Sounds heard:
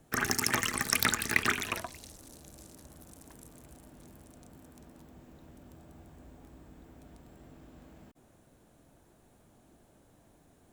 fill (with liquid), trickle and dribble, engine, liquid, pour